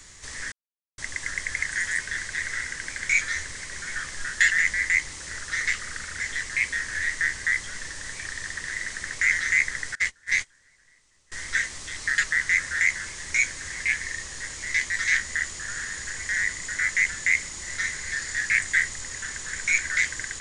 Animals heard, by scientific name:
Boana bischoffi